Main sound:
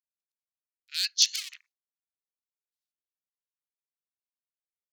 sneeze